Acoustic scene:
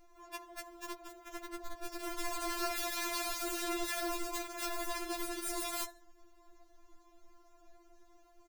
car